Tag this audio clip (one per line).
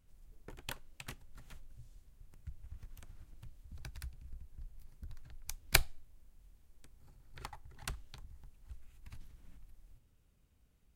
computer
usb
mechanical